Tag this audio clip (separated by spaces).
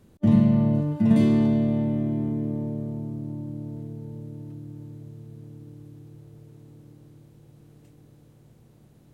Guitar ambience serene